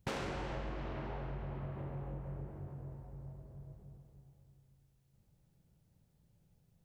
Made with processing and playing around with a rachet, works quite well in reverse.